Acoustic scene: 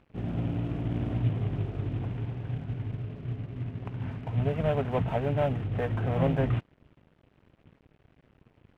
car